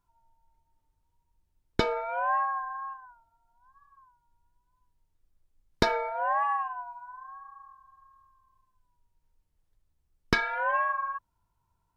a series of wok hits, lowered into water. Gives an acoustic sounding dizziness and frequency shift. Could be good for comic style animation or theatre
comedy, dizzy, frequency-shift